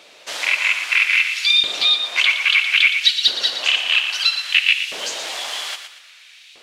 Jamalowa działka birds01
Field recording R09 and UZI microphones, just some morning ambience at my friends country side garden near little lake.